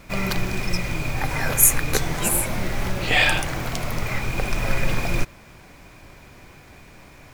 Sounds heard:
fowl, livestock and farm animals and working animals, animal